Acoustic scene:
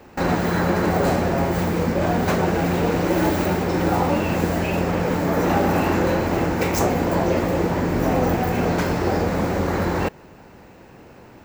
subway station